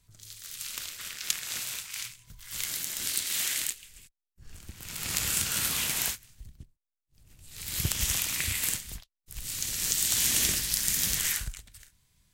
Ice Jel Pillow Smashing
frozen, ice